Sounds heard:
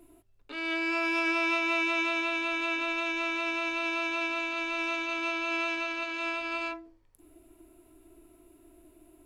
bowed string instrument, musical instrument, music